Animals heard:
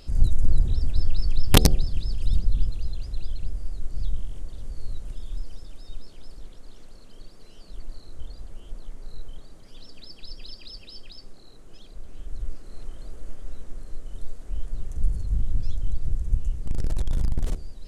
Eurasian Skylark, Hawaii Amakihi